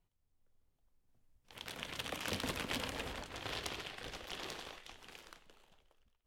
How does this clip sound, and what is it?
Removal of waste
Taking out garbage bag
garbage, ZoomH5, bustle, CZ, housework, Panska, Czech